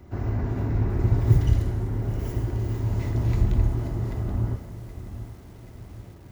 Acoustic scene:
car